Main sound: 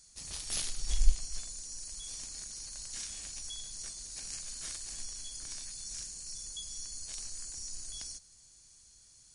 fire